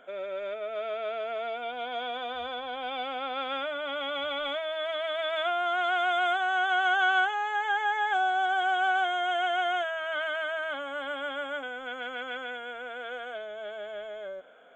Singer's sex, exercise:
male, scales